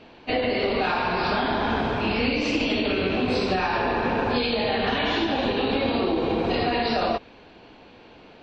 athens metro 2
athens, greek, metro, train